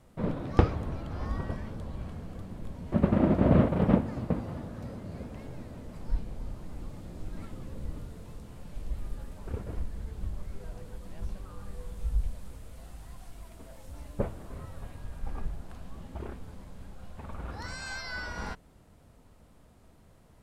GORAZD 0271 tamagawa hanabi
Commemoration of the peace treaty fireworks on Tamagawa River. Public waiting for fireworks, gasping when they starts. Children talks and people happily scream. Recorded at August 15th 2014 19:30 on Tascam DR-40 with self made wind shield, manual level. Excerpt from half an hour long recordings.
ambiance, fire-works, people